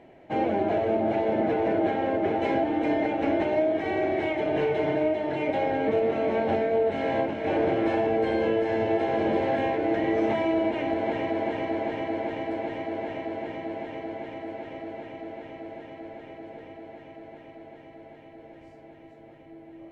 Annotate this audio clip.
a hofner played through a Laney tube head, marshall stack, delay and slight gain